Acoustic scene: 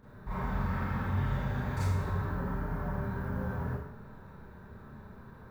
street